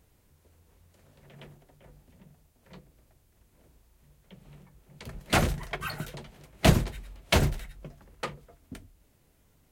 Kangaspuut / Old wooden loom from 1857, weaving a rag rug
Vanhat puiset kangaspuut, v. 1857. Kudotaan räsymattoa.
Paikka/Place: Suomi / Finland / Vihti, Ojakkala
Aika/Date: 11.08.1987
Field-Recording, Weaving, Matto, Weave, Soundfx, Suomi, Kangaspuut, Kutoa, Kutominen, Finnish-Broadcasting-Company, Matonkudonta, 1900th, Finland, Rag-rug, Rug, Loom, Tehosteet, Yle, 1800-luku, Yleisradio